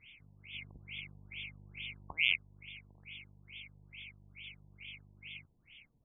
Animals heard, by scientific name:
Isophya tosevski